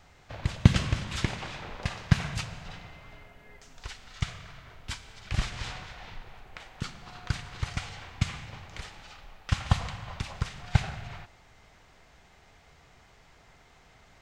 CW Battle endsinVictory
Recorded at a US Civil War re-enactment, Oregon, USA, 2012. Black powder rifles, cannons, almost a full battle. Lots of range. Drum corps, pipes, cries, cavalry charge. Recorded about a football length from the action with a Tascam DR-08.
cannon, cavalry, Civil-War, field-recording, gun, rifle, war